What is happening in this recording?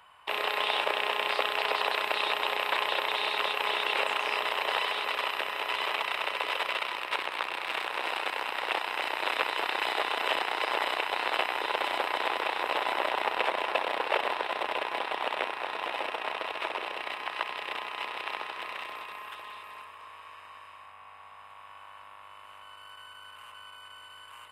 static noise, several different ones
static noise of different electric gear recorded through a telephone-amplifier
Recorded with Zoom H4N, built-in microphone at 90°
telephone-amplifier, static, noise